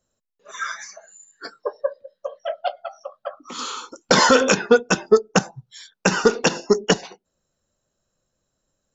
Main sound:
cough